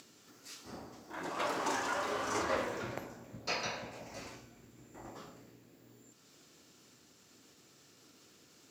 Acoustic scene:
elevator